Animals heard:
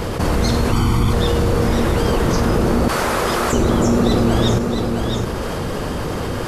Rufous-capped Warbler